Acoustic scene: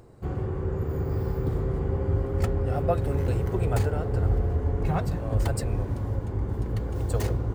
car